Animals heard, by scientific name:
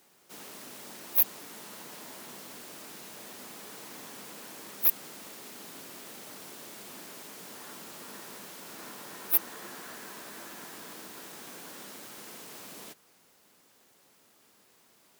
Poecilimon affinis